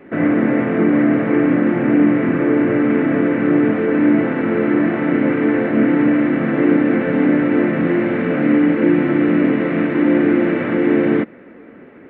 Ambience 08. Part of a collection of synthetic drones and atmospheres.
ambient, drone